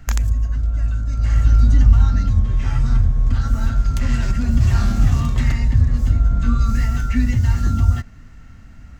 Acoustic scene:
car